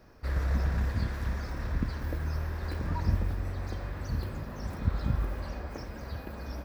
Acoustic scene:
residential area